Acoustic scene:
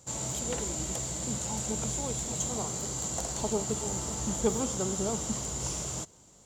cafe